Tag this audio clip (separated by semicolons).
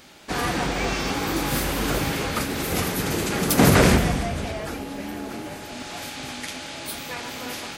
field-recording; noisy; hungary; budapest; metro; loud; recording